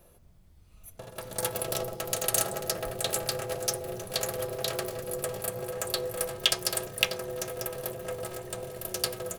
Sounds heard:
sink (filling or washing), domestic sounds and home sounds